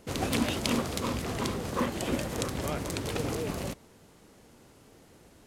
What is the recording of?
Lappi, poroerotus, porot kirnussa / Lapland, reindeer round-up, separation, big herd of reindeer in a fencing, churn, grunting, human voices
Iso lauma poroja kirnussa, porot liikkeessä, ääntelyä, kelloja, ihmisääniä.
Paikka/Place: Suomi / Finland / Inari, Hirvassalmi
Aika/Date: 13.01.1977